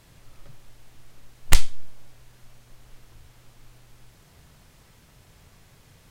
Some fight sounds I made...